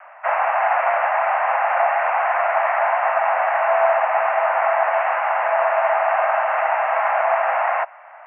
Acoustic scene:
elevator